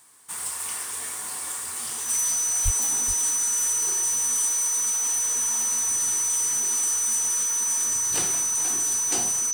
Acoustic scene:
restroom